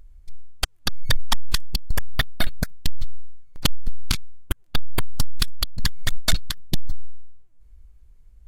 banging light bulb against the mike
Banging a broken light bulb against my microphone.
hit, broken, light, microphone, bulb, bang, loud